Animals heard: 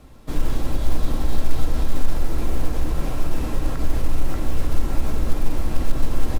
Ovenbird